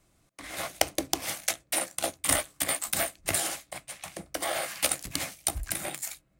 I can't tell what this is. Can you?
Cracker Foley 3 Close
Graham cracker foley recorded with a pair of mics in XY stereo arrangement (close), and small diaphragm condenser mic (far) running parallel. Processed in REAPER with ambient noise reduction, compression, and EQ. Each file mixed according to the title ("far" or "close" dominant).
cookie, cookies, cracker, crackers, crumble, crumbles, crumbling, design, dry-bread, dust, dusting, effects, foley, food, foods, footstep, gamesound, gingerbread, graham, pop, sfx, sound, sound-design, sounddesign, step, steps